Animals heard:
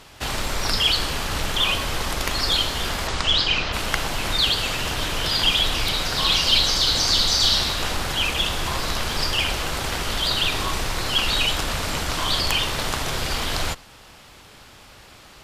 Common Raven, Ovenbird, Red-eyed Vireo, Scarlet Tanager